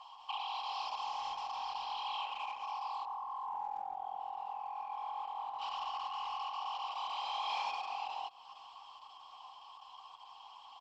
One tone laser beam created using a kaos pad.
beam, fi, laser, sci